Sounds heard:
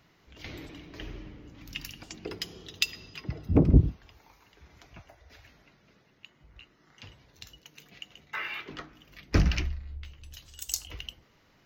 door open close, footsteps, keychain